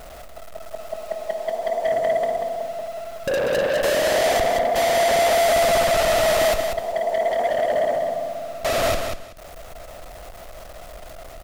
Static build and scream intense 3
Weird static build I made on Korg EMX, noise reduced on Audacity